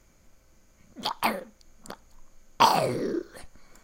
Part of the sounds being used in The Lingering video game coming soon to PC. Created using Audacity and raw voice recording.
Creature, Moaning, PostApocalypse, Roar, Scary, Scream, Survival, VideoGame